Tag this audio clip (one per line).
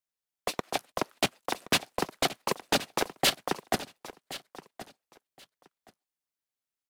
feet
foley
footstep
walking
shoe
foot
footsteps
step
walk
steps